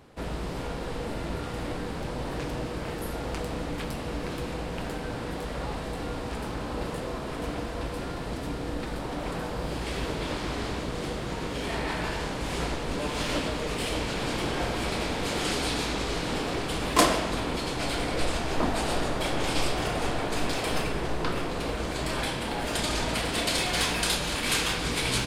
AMB OfficeMallEmbarc Tscm0033
Ambience recorded in a semi-open office type mall; escalator sound in background; people walking by, rolling carts by. Recorded on TascamD40 with internal mic